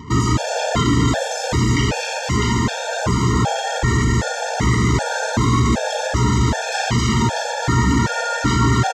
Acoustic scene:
restaurant